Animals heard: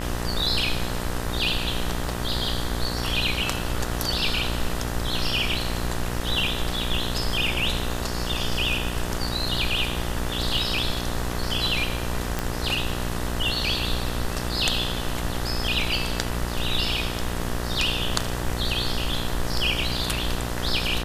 Red-eyed Vireo